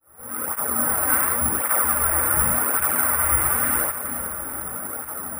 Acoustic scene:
restroom